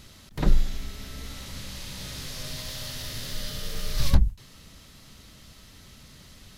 Car Window Up
Opel Astra AH electric window closing, recorded from inside the car.
car, field-recording, open, power-window, down, binaural, electric-window, automotive, electric-motor, sliding, window